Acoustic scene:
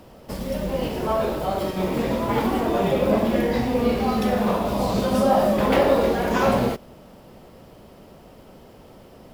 crowded indoor